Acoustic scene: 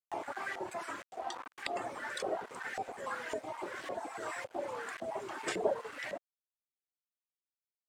restaurant